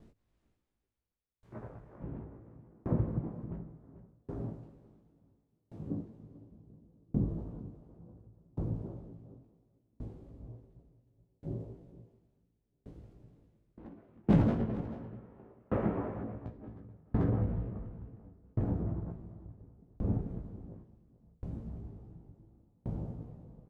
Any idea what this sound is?
Three different close-by lightning strikes with background rain. Recorded with Rode NT4 and RME fireface pre-amp and converter. There is a slight distortion but I think it adds to the dramatic effect. The sound pressure of the close-by strikes took me by surprise. Recorded July 5, Utrecht, Netherlands.